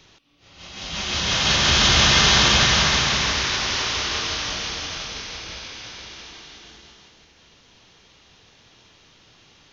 Alien Welding 2
Bzzt! Bzzt! Construction worker Zorbex welds away at a massive steel alloy beam. Yeah, that's pretty much it. If this describes your sound needs you've found the perfect sound! Made by paulstreching my voice.
alien, arc, construction, factory, industrial, metal, science-fiction, sci-fi, spark, weld, welder, welding, zap